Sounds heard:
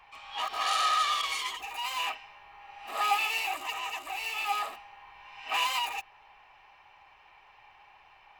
screech